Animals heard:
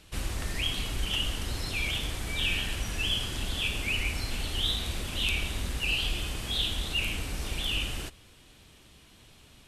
Red-eyed Vireo, Scarlet Tanager